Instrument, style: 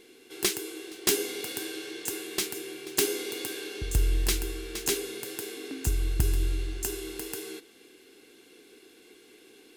drum kit, jazz